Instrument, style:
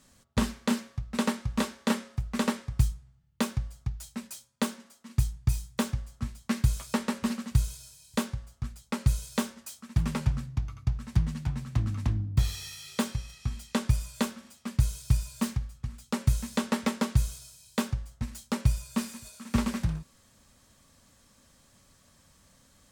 drum kit, funk